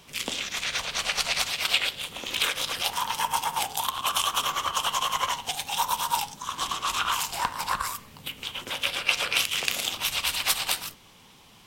teeth brusing
brush, film, OWI